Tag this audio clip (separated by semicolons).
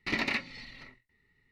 contact-mic; machine; percussion; field-recording